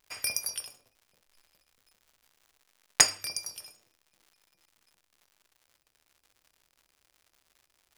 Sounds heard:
shatter, glass